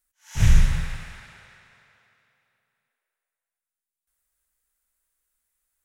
Horror Stinger 12 Vampire Nest
Horror Stinger Jump Scare Sound FX - created by layering various field recordings and foley sounds and processing them.
Sound Design for Horror